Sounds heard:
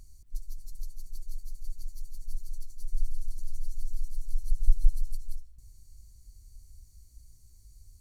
rattle (instrument), percussion, musical instrument, music